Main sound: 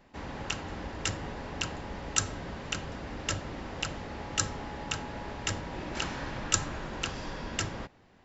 valve